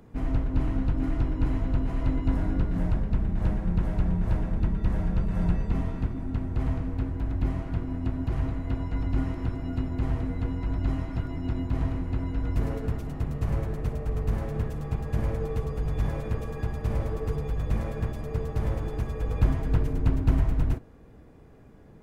Eruption (Cinematic Music)
Made 100% on LMMS Studio.
Instruments:
Drums
Strings
Pad
Synth